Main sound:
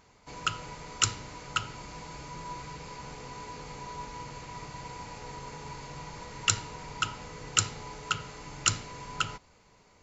valve